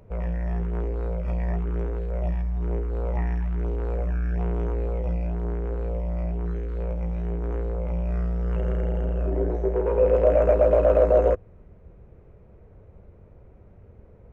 This recording was taken with a Rode NT4 mic and with a Didge of mine in the key of B from northern Queensland (Kuranda).